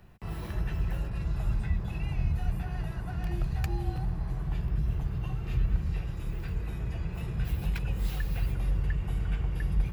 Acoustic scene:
car